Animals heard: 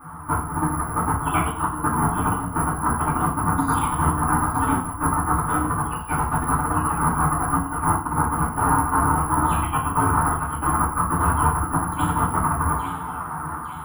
Blue-headed Vireo, Eastern Wood pewee, Ovenbird